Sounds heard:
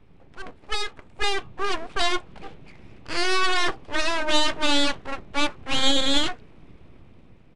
speech, human voice